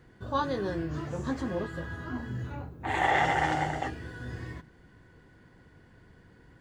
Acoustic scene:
cafe